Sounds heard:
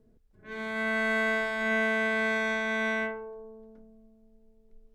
bowed string instrument, musical instrument, music